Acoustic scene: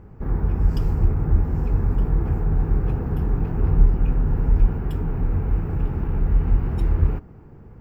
car